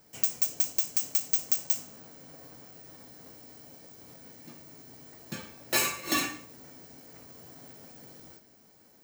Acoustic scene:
kitchen